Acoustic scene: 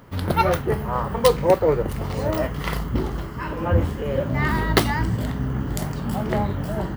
park